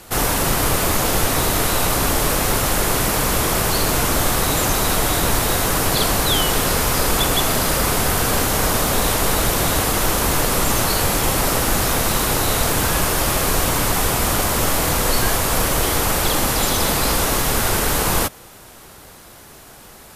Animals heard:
Dusky Flycatcher, Fox Sparrow, Mountain Chickadee, Mountain Quail